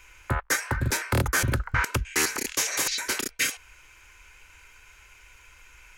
These are heavily processed beats inspired by a thread on the isratrance forum.